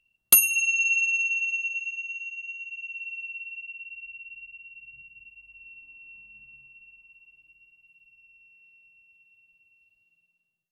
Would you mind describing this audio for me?
FDP - Tibetan Bell - Chime 02
Tibetan, Bell, Chime